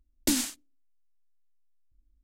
Dubstep Snare 1
A quick snae I made in fl studio with a layered high tom and white noise snare. Hope you can use it in your productions.
trance, drumnbass, bass, dubstep, punchy, fl-studio, hard, heavy, skrillex, high-pitched, music, drum, drumstep, snare